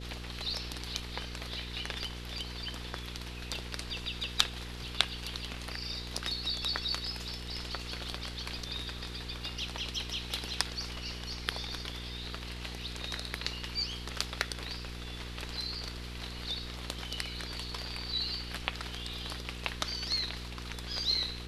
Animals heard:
Apapane, Hawaii Amakihi